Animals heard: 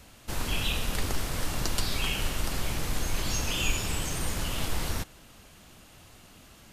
Blackburnian Warbler, Red-eyed Vireo